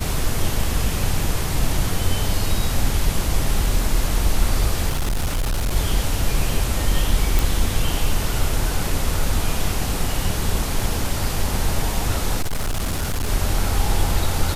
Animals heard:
Hermit Thrush, Ovenbird, Scarlet Tanager